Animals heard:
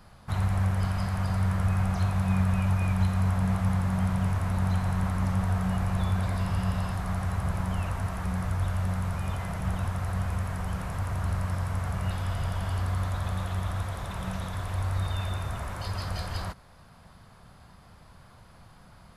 Red-winged Blackbird, Tufted Titmouse